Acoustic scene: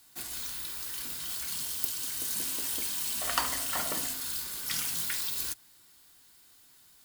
restroom